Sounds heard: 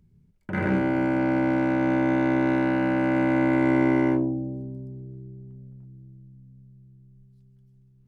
bowed string instrument, musical instrument, music